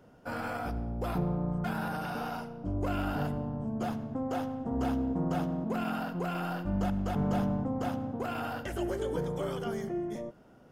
cyber kanye not kanye
i used asotus sad piano with hittalyxs vocal stem
asotus, hittalyxs, piano, sad, wicked, world